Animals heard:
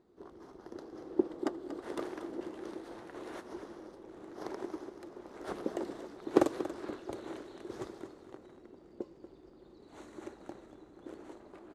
Winter Wren